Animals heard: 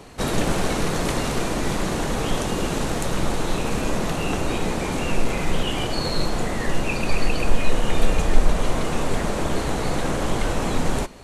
Apapane, Iiwi, Red-billed Leiothrix